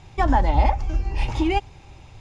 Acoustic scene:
car